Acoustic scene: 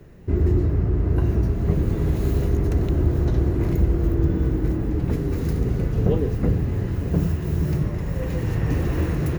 bus